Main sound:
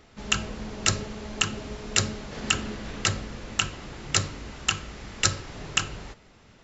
valve